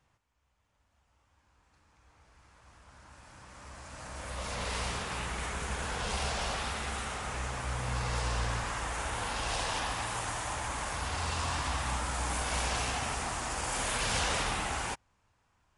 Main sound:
car